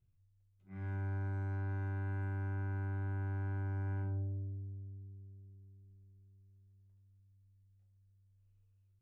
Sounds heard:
bowed string instrument, musical instrument, music